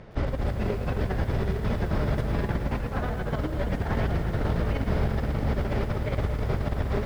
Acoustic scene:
bus